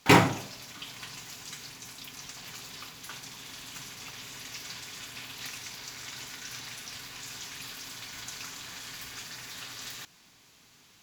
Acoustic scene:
kitchen